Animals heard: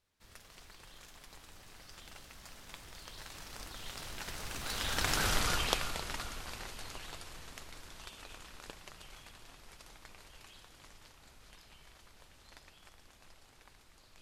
American Crow, Red-eyed Vireo